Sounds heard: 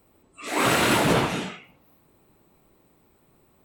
mechanisms